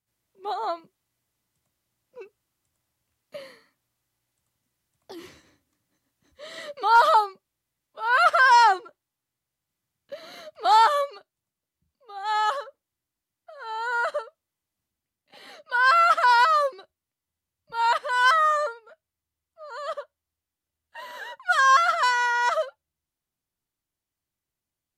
Female horror cries: crying mom
acting, cry, crying, emotional, female, game, horror, hurt, mom, sad, scared, scary, scream, screaming, shout, tears, upset, voice, whisper, worried